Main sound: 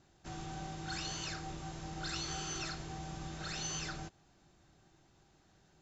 slide rail